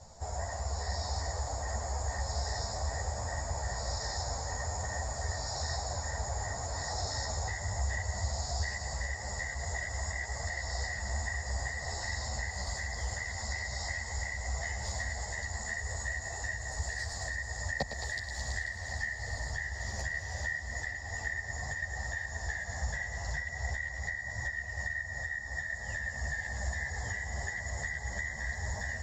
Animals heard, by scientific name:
Neocurtilla hexadactyla